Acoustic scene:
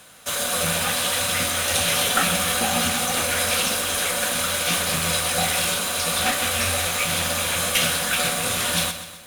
restroom